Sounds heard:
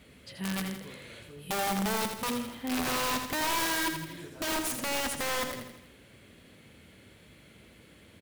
singing, human voice